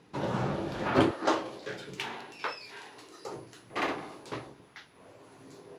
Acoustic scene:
elevator